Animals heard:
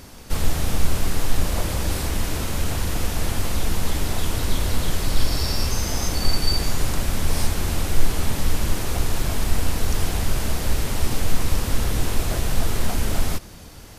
Black-throated Green Warbler, Ovenbird